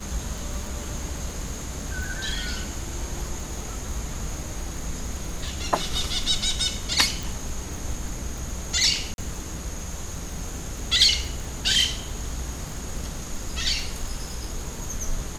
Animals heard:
Crimson-fronted Parakeet, Long-tailed Manakin